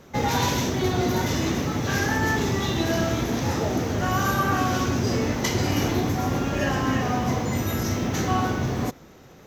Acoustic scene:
crowded indoor